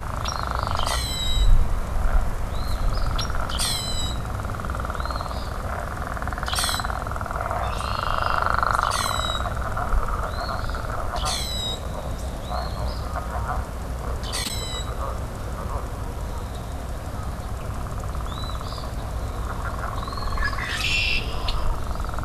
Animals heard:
Common Grackle, Eastern Phoebe, Red-winged Blackbird